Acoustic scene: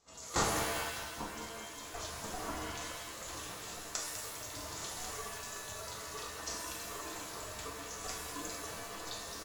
restroom